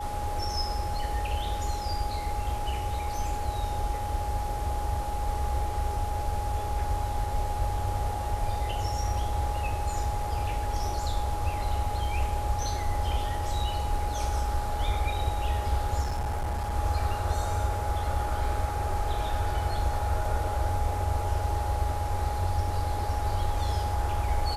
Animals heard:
Common Yellowthroat, Gray Catbird